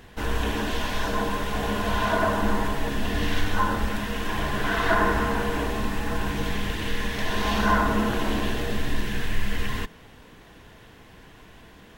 GGB suspender SE60SW
Contact mic recording of the Golden Gate Bridge in San Francisco, CA, USA at southeast suspender cluster #60. Recorded December 18, 2008 using a Sony PCM-D50 recorder with hand-held Fishman V100 piezo pickup and violin bridge.
wikiGong, contact, Fishman